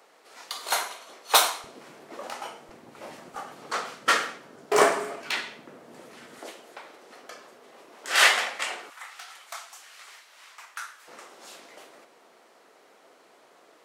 FX - manipular objetos de cocina
kitchen, food